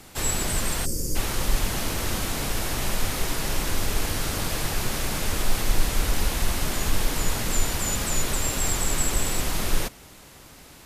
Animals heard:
Golden-crowned Kinglet